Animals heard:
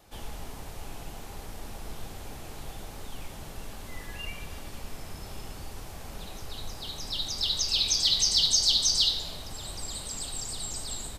Black-and-white Warbler, Black-throated Green Warbler, Ovenbird, Wood Thrush